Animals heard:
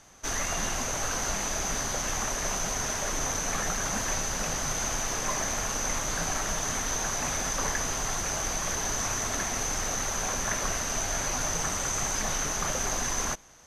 Melodious Blackbird